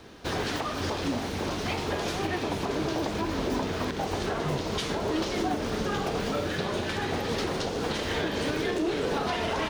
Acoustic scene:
subway station